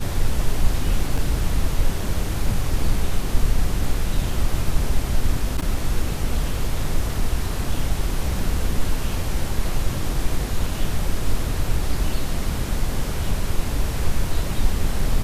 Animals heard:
Red-eyed Vireo